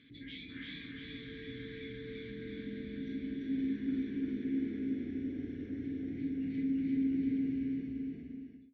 ab futurecity atmos
sounds like a industrial futuristic city
atmospheres, drone, freaky, horror, pad, sound